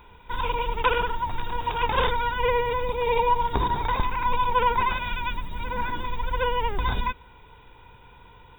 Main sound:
mosquito